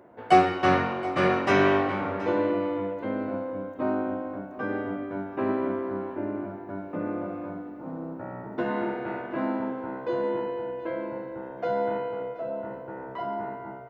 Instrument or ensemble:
solo piano